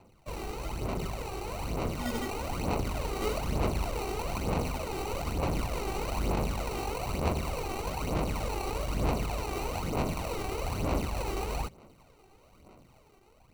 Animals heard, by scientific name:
Metaplastes ornatus